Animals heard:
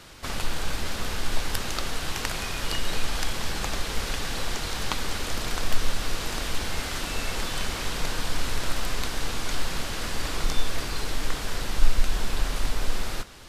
Hermit Thrush